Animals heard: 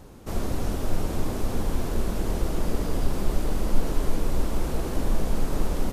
Yellow-rumped Warbler